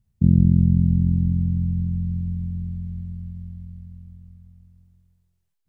First octave note.
electric, bass, multisample, guitar